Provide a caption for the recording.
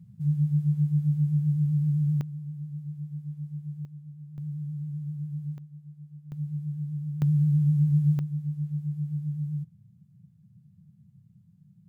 Read the description on the first file on the pack to know the principle of sound generation.
This is the image from this sample:
processed through Nicolas Fournell's free Audiopaint program (used the default settings).
I also notice this file is now stereo, with different signals on each channel.